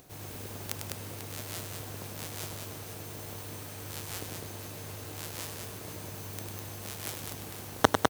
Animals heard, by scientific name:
Incertana incerta